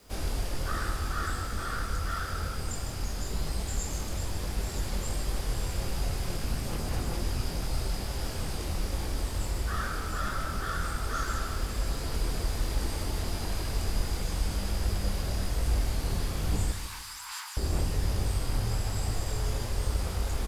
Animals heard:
American Crow, Black-capped Chickadee, unidentified bird